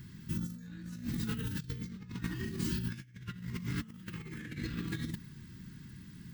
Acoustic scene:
crowded indoor